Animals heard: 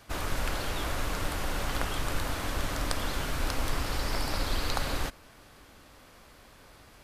Pine Warbler